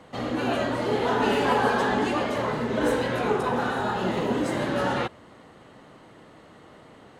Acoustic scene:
crowded indoor